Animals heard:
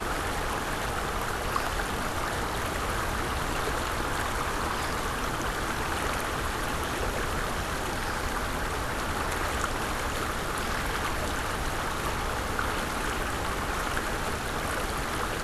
American Woodcock